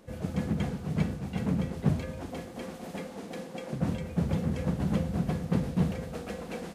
Street parade of a Maracatú group of about 100 musicians, singing, dancing and drumming during the Bad Wildungen(Germany)Samba Festival in the ending summer of 2013. The rhythm is originated from the Cities of Recife and Olinda, state of Pernambuco in the north-eastern region of Brazil. It was developed by african slaves as a mixture of portuguese court life style, shown by wearing upper class clothing of the 18th century, dancing and playing the drums in an african style. Zoom H4n